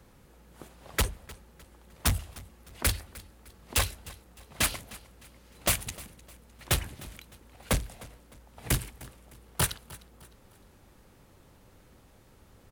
Smashing / squishing
Successive squishing, smashing noises.
blood, crack, smash, splash, squirt, squish